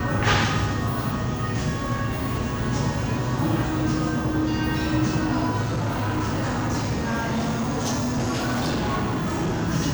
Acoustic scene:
cafe